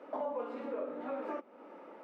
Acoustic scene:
cafe